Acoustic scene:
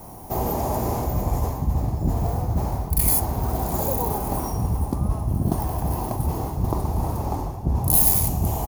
street